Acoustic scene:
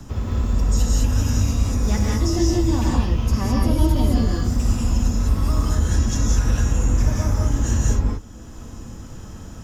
car